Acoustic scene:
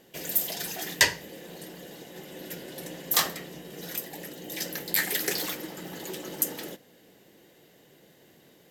restroom